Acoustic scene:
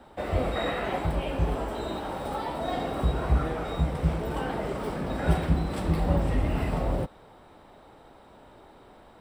subway station